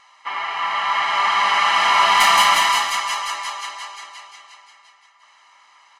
Paris Sweep
Sweeping sound effect rich with high frequencies and stereo imaging. Works within any scale.
electronic, fx, sweeping, wet